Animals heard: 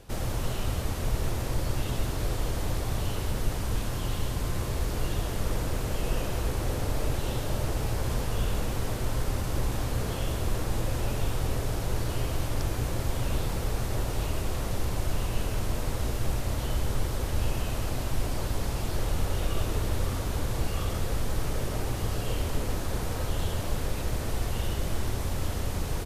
Red-eyed Vireo